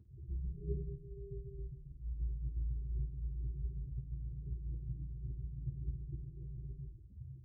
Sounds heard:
idling, engine starting, motor vehicle (road), vehicle, engine